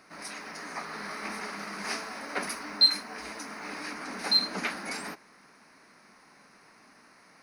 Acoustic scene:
bus